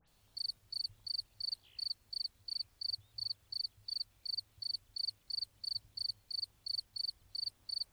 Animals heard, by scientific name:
Gryllus campestris